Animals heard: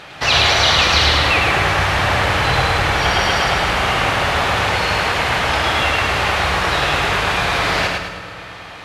Eastern Towhee, Northern Cardinal, Ovenbird